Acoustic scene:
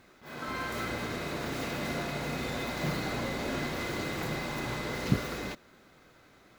subway station